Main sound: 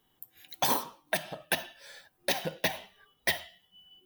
cough